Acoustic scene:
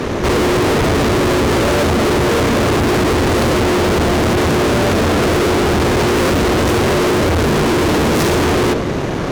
restaurant